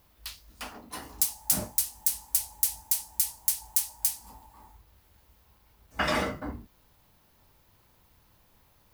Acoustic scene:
kitchen